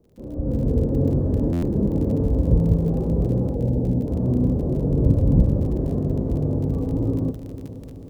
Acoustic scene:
street